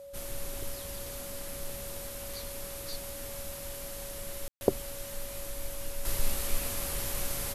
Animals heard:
Eurasian Skylark, Hawaii Amakihi